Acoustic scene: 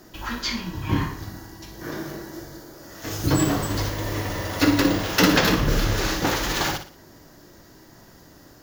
elevator